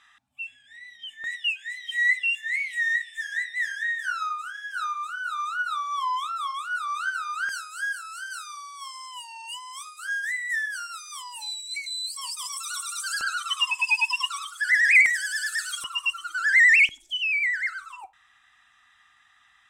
A woodwind thing with a fipple, no tone holes, and a piston at the far end for changing pitch. (Honestly, I don’t know what its name is in English nor in Russian. If you do—comment, please!)
Recorded by Sony Xperia C5305.
Update: horay, now I know its name.
woodwind, bird, cartoon, descending, swanee-whistle, pipe, ascending, fx, slide-whistle